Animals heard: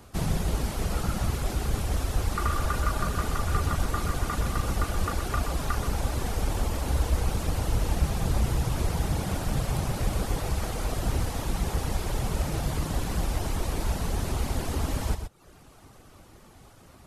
Yellow-bellied Sapsucker, unidentified bird